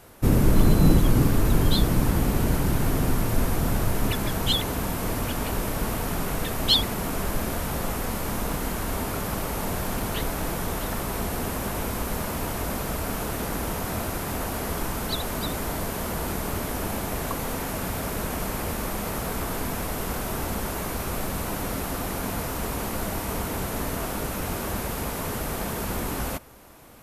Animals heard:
Gray-crowned Rosy-Finch, White-crowned Sparrow